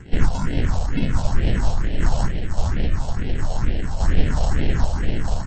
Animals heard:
American Crow